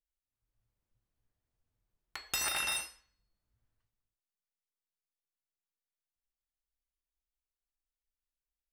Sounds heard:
cutlery and silverware, domestic sounds and home sounds